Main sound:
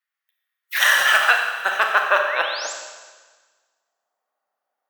laughter